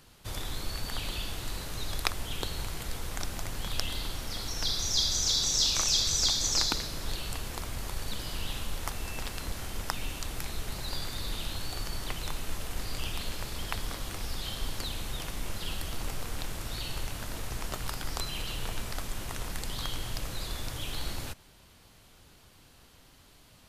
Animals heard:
Eastern Wood pewee, Hermit Thrush, Ovenbird, Red-eyed Vireo